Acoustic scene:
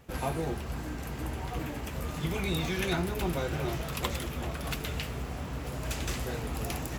crowded indoor